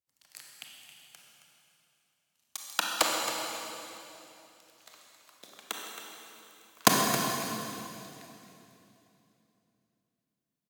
Ice sheet about 8mm thick being slowly stepped on to give a cracking and creaking noise. Applied 25Hz high pass filter, no limiting or normalizing.
Rode M3 > Marantz PMD-661